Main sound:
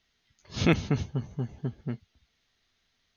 laughter